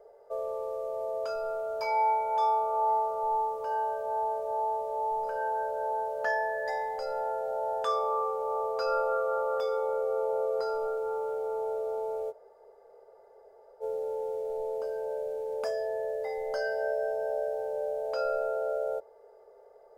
My first set of wind chimes - recorded with Zoom H4n. No processing, but the last 10 seconds is pure line noise in case you want to do noise reduction.
wind-chime, windchime, wind-chimes, windchimes